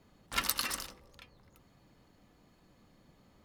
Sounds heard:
bicycle, vehicle